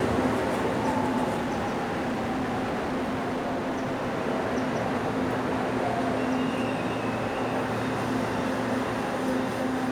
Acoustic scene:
subway station